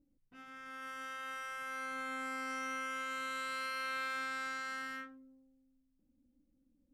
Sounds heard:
bowed string instrument, musical instrument, music